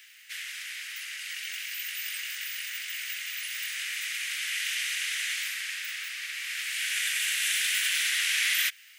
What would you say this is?
Recorded with a Tascam DR-05: Very slow moving traffic on the 405 South Freeway.